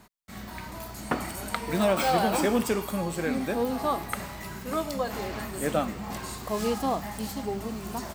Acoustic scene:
restaurant